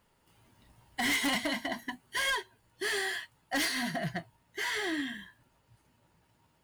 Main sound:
laughter